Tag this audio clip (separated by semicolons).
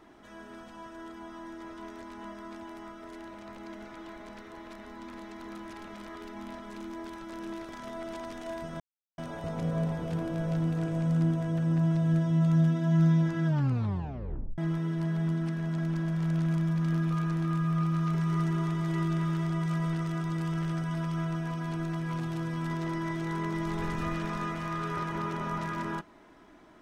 ambient; guitar; long-reverb-tail; drone